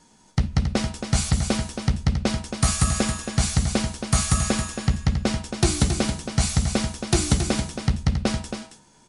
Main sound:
drums